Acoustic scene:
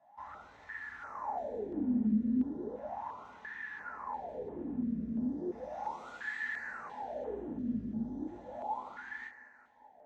street